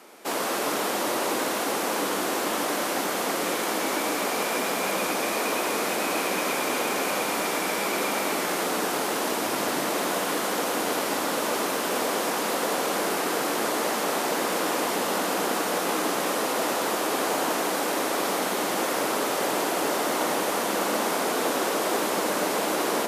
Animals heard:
Northern Flicker